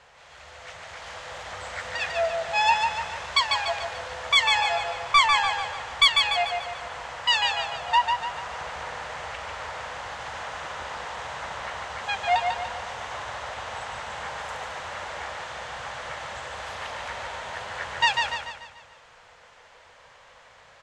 I recorded a black swan trumpeting along Turtle Creek in Dallas, Texas on December 29, 2019. The recording was made with my Galaxy 8 Android phone.